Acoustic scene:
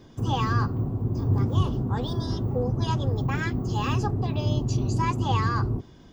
car